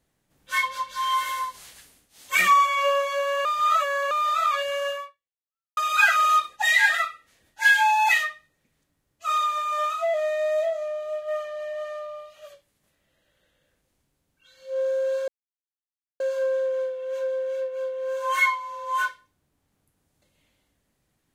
Japan Asian Flute Friend-Improv Small Room
My friend performing some beautiful sounds with an Asian (I believe) flute, have to ask her which flute exactly. You'll hear wind noise, tones and overblowing.
Recorded with Zoom H2n MS-Stereo.
east, ritual, instrument, improvisation, harmonics, buddhist, Japan, meditation, improvised, jam, Asian, flute, ritualistic, Japanese, eastern, ancient, ethno, traditional, extended-technique, spiritual, overtones, music, folklore, woodwind, improv, zen, asia, bamboo